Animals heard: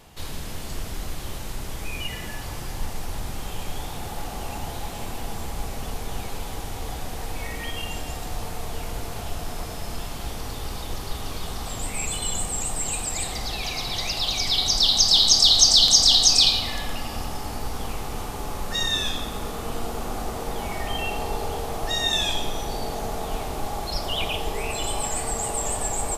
Black-and-white Warbler, Black-throated Green Warbler, Blue Jay, Eastern Wood pewee, Ovenbird, Rose-breasted Grosbeak, Wood Thrush